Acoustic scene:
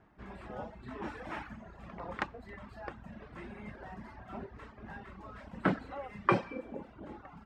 restaurant